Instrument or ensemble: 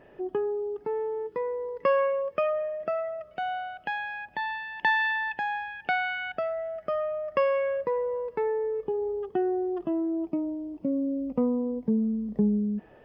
electric guitar